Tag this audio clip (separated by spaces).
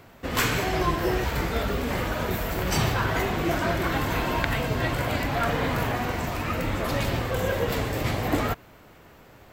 aeroplane air-conditioning airport ambience announcement boarding crowd cutlery departures field-recording flight footsteps interior luggage manchester noise passengers people plane restaurant terminal transport voice